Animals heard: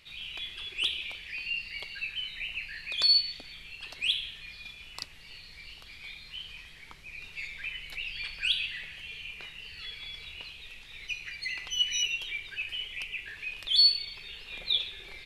Iiwi, Red-billed Leiothrix